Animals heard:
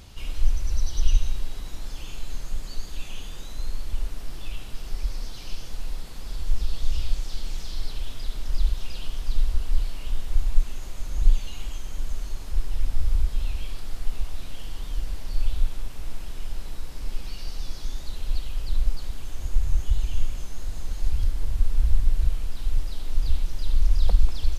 Black-and-white Warbler, Black-throated Blue Warbler, Eastern Wood pewee, Ovenbird, Red-eyed Vireo, Winter Wren